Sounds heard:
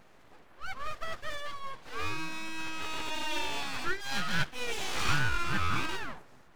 cheering, human group actions